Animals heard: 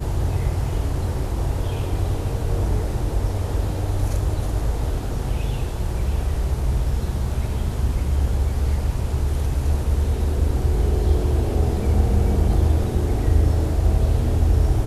Red-eyed Vireo